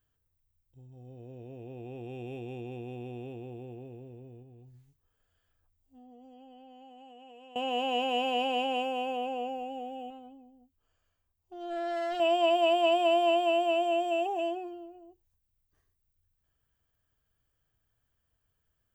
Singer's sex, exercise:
male, long tones